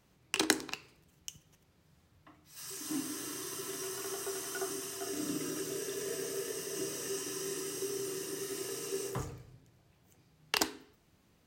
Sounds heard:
running water